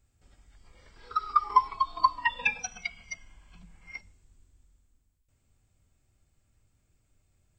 ghostly tickles
Guitar strings plucked, edited and effected with Garageband.
haunted, tickles, creepy, ghost, weird, wind, horror, paranormal, surreal, airy, ASMR, air, wet, guitar, tickle, goosebumps, atmosphere, ambient, ethereal, phantom